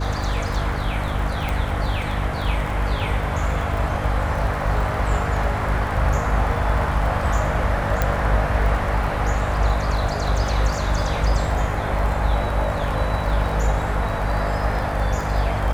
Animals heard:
Northern Cardinal, Ovenbird, Song Sparrow, White-throated Sparrow